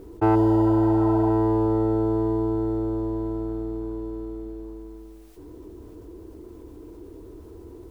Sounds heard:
acoustic guitar, guitar, plucked string instrument, musical instrument, music